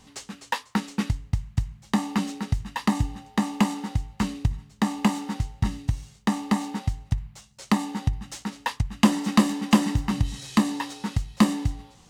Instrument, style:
drum kit, latin